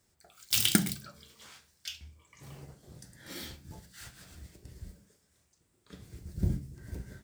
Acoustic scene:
restroom